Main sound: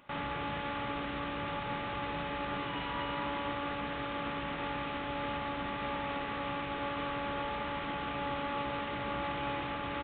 fan